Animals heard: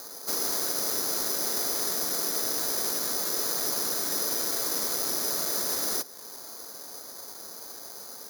Ovenbird